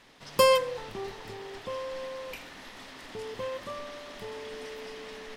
A train is coming through my window
The sound of a train comes through my window while I improvise with my acoustic guitar.